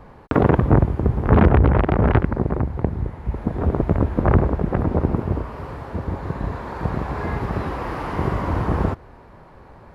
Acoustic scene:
street